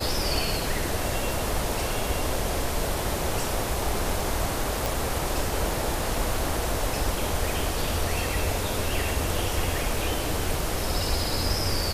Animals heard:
Black-headed Grosbeak, Orange-crowned Warbler